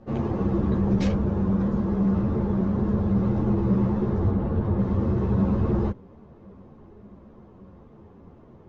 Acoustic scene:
car